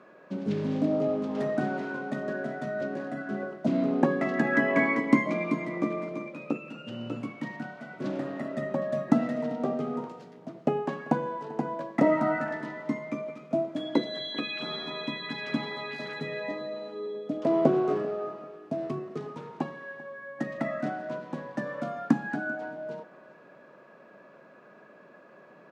Love in the Bar - Jazz Piano